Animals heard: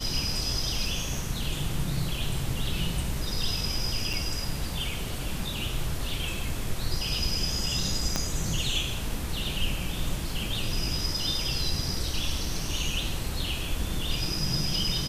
Black-and-white Warbler, Black-throated Blue Warbler, Dark-eyed Junco, Red-eyed Vireo